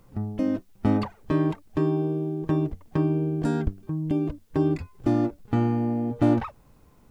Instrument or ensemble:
acoustic guitar